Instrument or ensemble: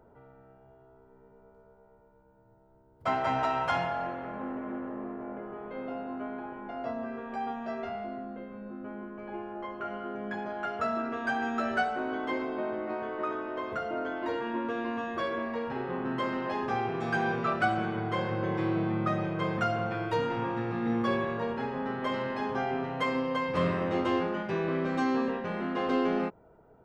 solo piano